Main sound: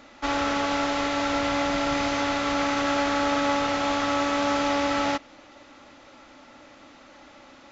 fan